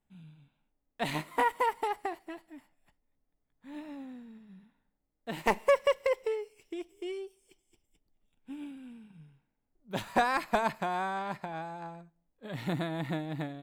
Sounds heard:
giggle, laughter, human voice